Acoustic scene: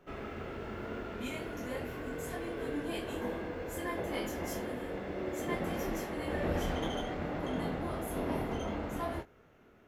subway